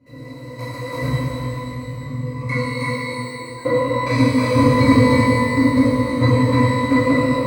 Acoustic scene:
kitchen